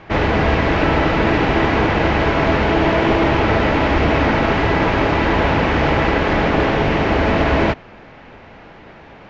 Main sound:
fan